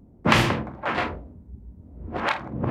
loop perc 2
Percussive & filtered short rhythm loop for Sonic Pi Library. Part of the first Mehackit sample library contribution.
loop, filtered, drum-loop, mehackit, sample, rhythm, sounddesign, sound-design, drum, effect